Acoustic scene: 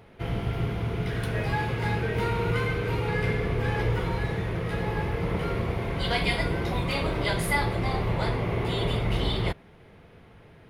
subway